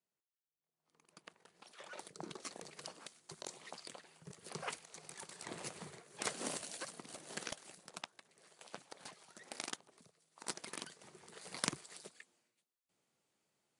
crunching scraping 2
Combination of crunching and scraping sounds. In my opinion, the better of the two crunching-scraping recordings.
anxious, bogey, creepy, crunch, crunching, crunching-scraping, crunchy, drama, fear, ghost, haunted, horror, monster, nightmare, scary, scrape, scraping, sinister, spooky, suspense, terror, thrill, thriller